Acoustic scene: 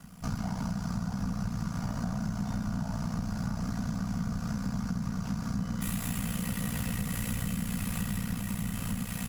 subway